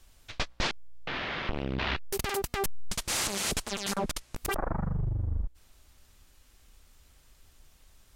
A really destroyed beat from an old drum machine processed with Nord Modular and other effects.
synth, beat, idm, glitch, drum, digital, noise, sound-design, 808, modular